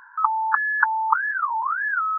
I took some waveform images and ran them through an image synth with the same 432k interval frequency range at various pitches and tempos.
synth, loop, pattern, image